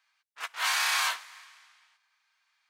DnB&Dubstep 009
DnB & Dubstep Samples
dubstep, dnb, drumstep, drumandbass, bass